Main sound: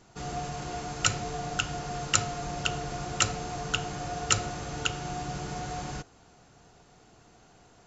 valve